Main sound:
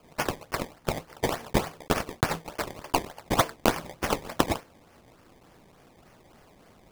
footsteps